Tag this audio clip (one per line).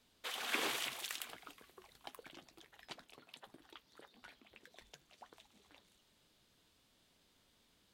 Waves
water
Field-recording
Nature
Rock